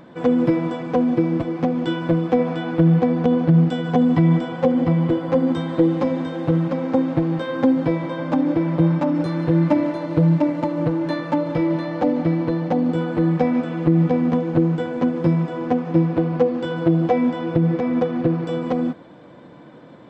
an arpeggios sample looped
made in fl studio